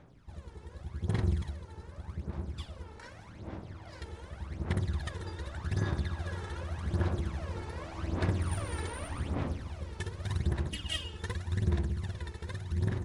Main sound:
motorcycle